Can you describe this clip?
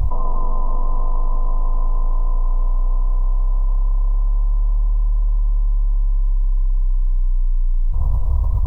Scene 4 Take 1
It'sa very-a Nice-a. Background FX.